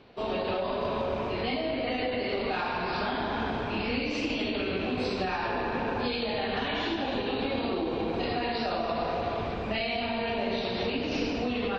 athens metro 2
athens, greek, metro, train